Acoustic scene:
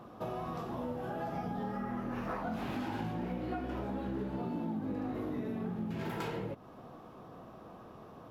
cafe